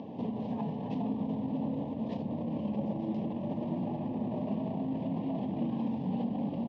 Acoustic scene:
bus